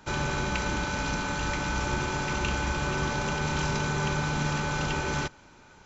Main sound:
pump